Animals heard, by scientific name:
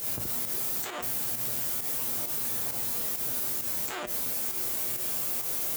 Poecilimon luschani